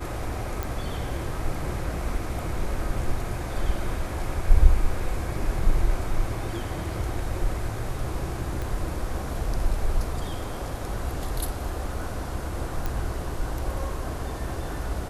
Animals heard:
Northern Flicker